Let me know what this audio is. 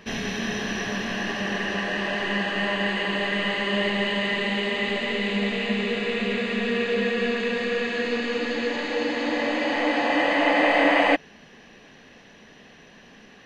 Almost illegal, horrifying and purely evil noises created by paulstretch extreme stretching software to create spooky noises for haunted houses, alien encounters, weird fantasies, etc.